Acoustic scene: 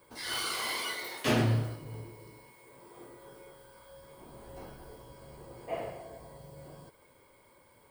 elevator